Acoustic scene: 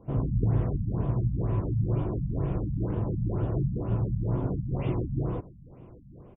elevator